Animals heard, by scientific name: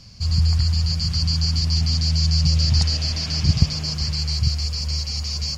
Cicada orni